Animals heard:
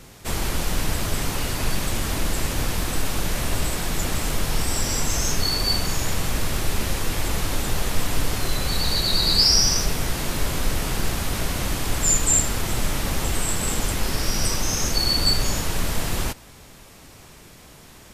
Black-throated Blue Warbler, Black-throated Green Warbler, Golden-crowned Kinglet